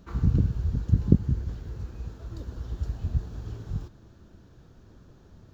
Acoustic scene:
residential area